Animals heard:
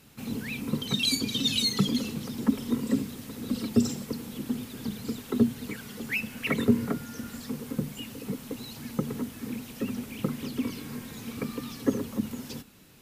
Common Bulbul, White-headed Buffalo-Weaver